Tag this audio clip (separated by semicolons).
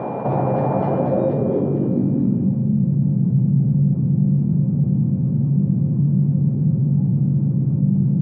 bird; home; thailand; traffic